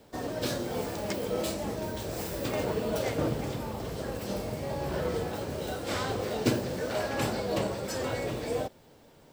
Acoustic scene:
crowded indoor